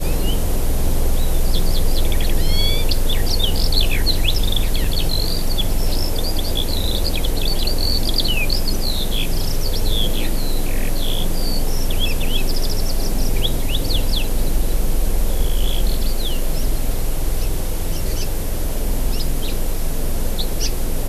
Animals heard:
Eurasian Skylark, Hawaii Amakihi